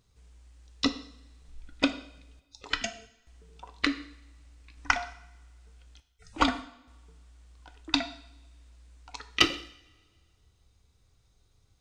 Another plunging sound
toilet, bathroom, plunger